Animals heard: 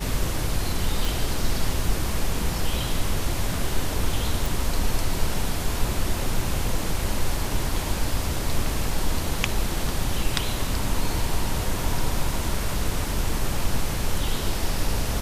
Red-eyed Vireo